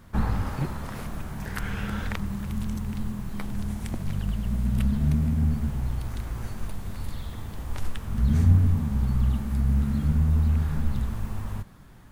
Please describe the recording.
car start, accelerate, run R/L and L/R, stop the engine, start again,comes near the H4 in a fixed point, accelerate , screeches, run, stops and close the door.